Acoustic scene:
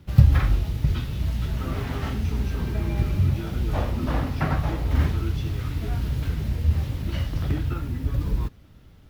restaurant